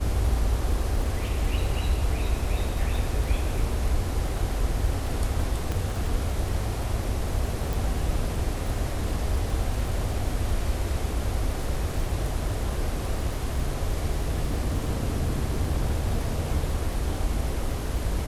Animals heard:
Great Crested Flycatcher